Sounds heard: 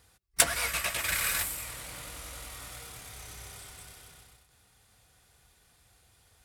engine, car, motor vehicle (road), vehicle